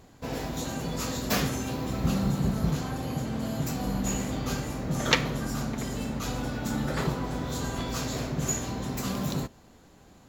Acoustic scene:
cafe